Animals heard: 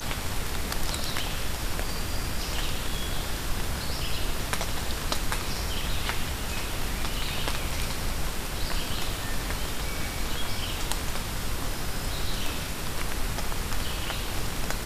Black-throated Green Warbler, Hermit Thrush, Red-eyed Vireo